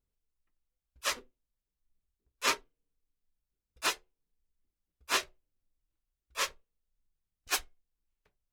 Balloon Creak Short Twist Multiple 2
Recorded as part of a collection of sounds created by manipulating a balloon.
Door, Floor, Close